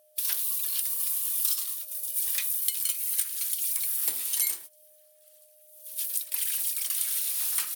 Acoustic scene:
kitchen